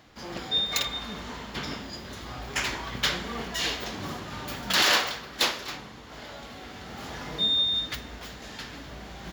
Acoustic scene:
restaurant